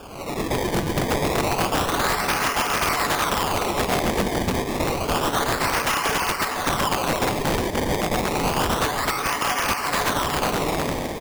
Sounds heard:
dog, domestic animals and pets, animal